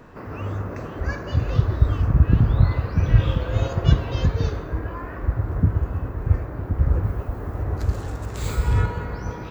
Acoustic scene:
park